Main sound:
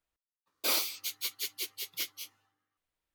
sniff